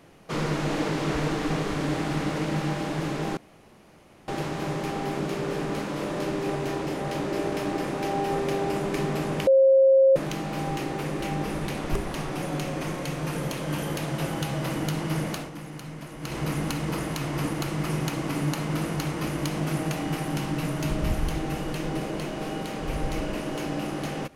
Mop Recycler
Sounds of a clicking mop water recycler and air compressor in the background.
Clicking, Hum, Compressor, Mechanical, Machinery